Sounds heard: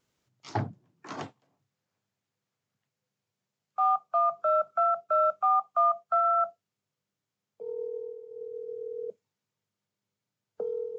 phone ringing, window open close